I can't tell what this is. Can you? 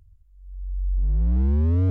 reverse bass
just a reversed 808